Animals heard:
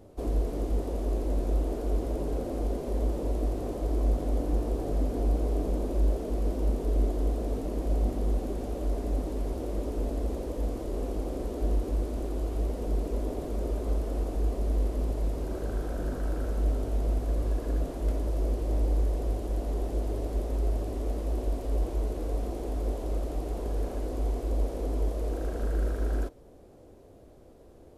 Downy Woodpecker